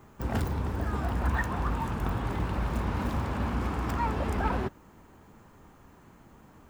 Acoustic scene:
street